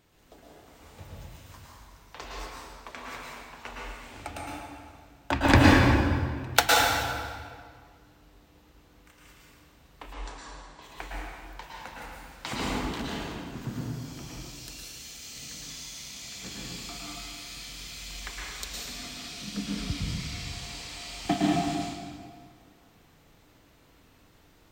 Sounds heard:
footsteps, window open close